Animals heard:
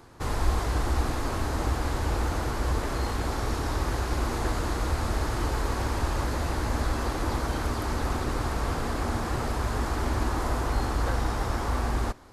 Eastern Towhee, Swamp Sparrow